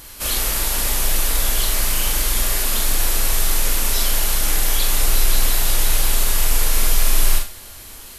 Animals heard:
Hawaii Amakihi, House Finch